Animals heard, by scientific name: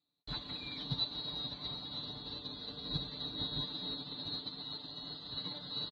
Cyclochila australasiae